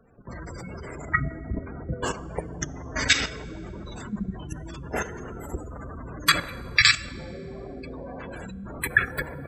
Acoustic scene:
restaurant